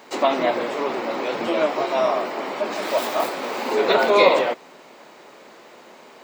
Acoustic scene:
crowded indoor